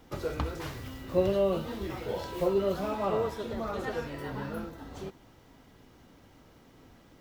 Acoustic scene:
restaurant